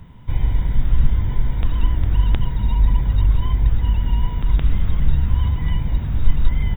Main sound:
mosquito